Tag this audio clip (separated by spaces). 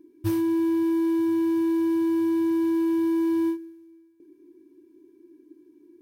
wind panpipes pipes